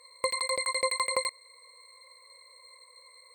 Climb Rope Loop 00
An looping 8-bit climbing rope sound to be used in old school games. Useful for climbing up stuff like ladders, slopes and brick walls.